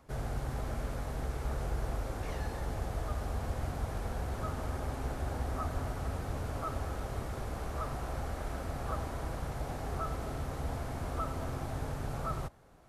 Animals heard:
Canada Goose, Wood Duck